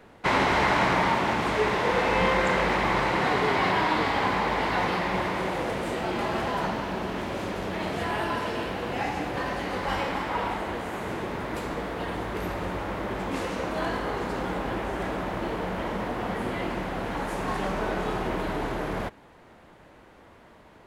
130215- AMB EXT - terminal SCQ
Recording made on 15th feb 2013, with Zoom H4n X/y 120º integrated mics.
Hi-pass filtered @ 80Hz. No more processing
Exterior ambience from Santiago de Compostela's new airport terminal
people, compostela, car, bus, traffic, doppler